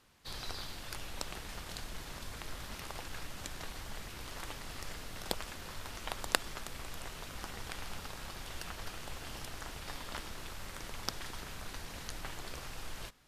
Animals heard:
Ovenbird